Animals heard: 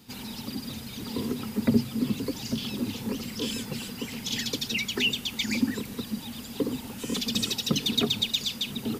Common Bulbul, Mariqua Sunbird, White-browed Sparrow-Weaver